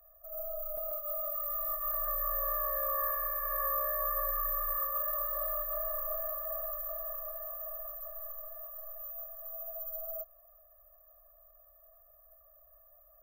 Space waves 2
A collection of Science Fiction sounds that reflect some of the common areas and periods of the genre. I hope you like these as much as I enjoyed experimenting with them.
Alien, Electronic, Futuristic, Machines, Mechanical, Noise, Sci-fi, Space, Spacecraft